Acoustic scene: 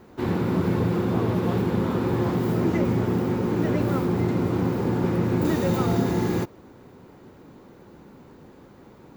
subway